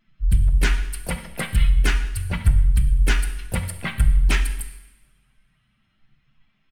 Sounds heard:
drum kit, percussion, musical instrument, music